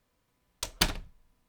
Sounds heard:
slam, door, domestic sounds and home sounds